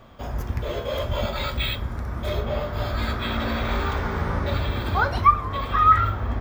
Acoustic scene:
residential area